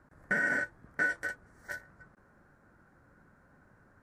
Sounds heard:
fart